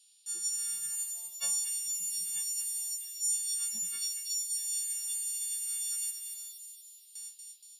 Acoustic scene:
kitchen